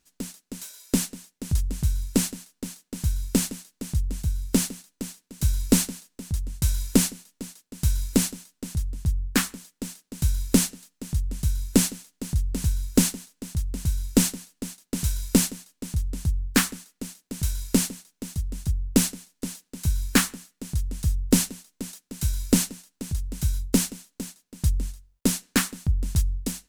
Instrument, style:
drum kit, funk